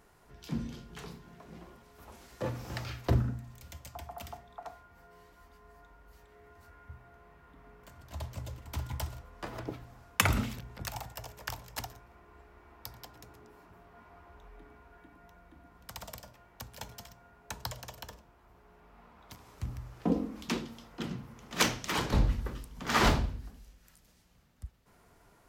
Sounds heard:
keyboard typing, window open close